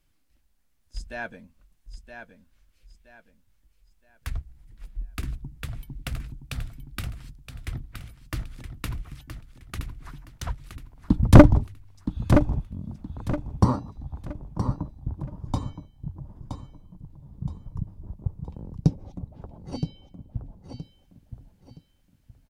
melon-stab-take1
Sounds of a knife stabbing a melon that creates the audio fx of a person being stabbed or attacked with a knife.
knives, stab, sound-effect, fx